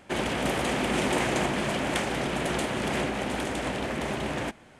Night Rain on an Indoor Skylight
An evening rain recorded from living room indoors on a Zoom H4N - cleaned up in Audacity. Enjoy!